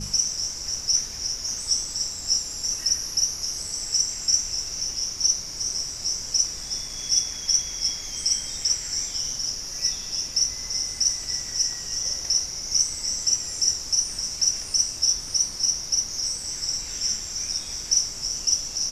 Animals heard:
Amazonian Grosbeak, Black-faced Antthrush, Buff-breasted Wren, Cinnamon-throated Woodcreeper, unidentified bird